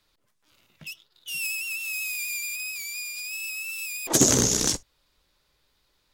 A combination of sounds from this site. Ballon squeak then the air escaping in a hurry. Used for an animation of a balloon flying around the screen then exiting in a hurry.
deflating, balloon, escaping